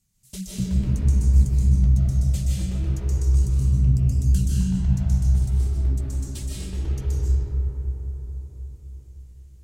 MR Phasy
Lofi recording, analog Yamaha MR10 Drum Machine raw beat. 80's classic drum machine.
Analog, Classic, Drum-Machine, Lofi, Phaser, Yamaha-MR10